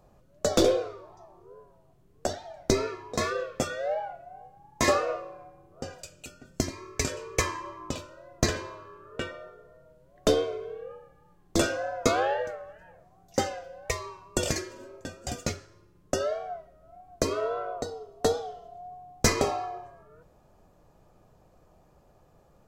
Two stainless steel bowls of different sizes were partially filled with water and knocked around to produce watery, springy, boingy sounds. Recorded in stereo using a Zoom H2 digital recorder. The sounds have been reversed in this file.